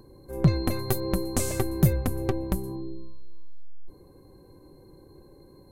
Hmasteraz130bpm FeelGoodTime D
feelgood, happy